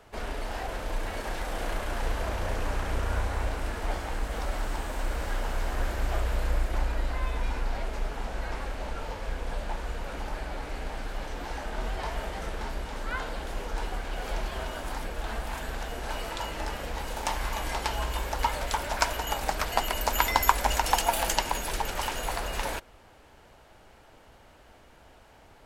LA RAMBLA street ambience horse and chariot barcelona
This recording is done with the roalnd R-26 on a trip to barcelona chirstmas 2013.
street, cars, people, car, city, f, field-recording, traffic